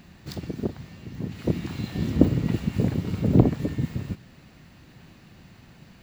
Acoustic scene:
residential area